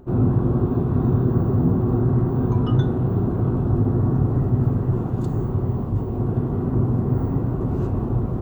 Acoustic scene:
car